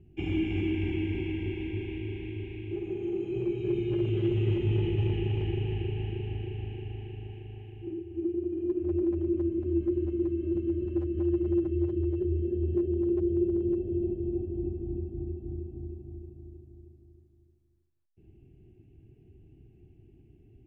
stone singing sample3
stone-sample (see the stone_on_stone sample pack) played through a FOF-synthesis patch in Max/MSp, using IRCAM vowel-resonator parameters, thus making the stone 'sing'
singing, stone, fx, processed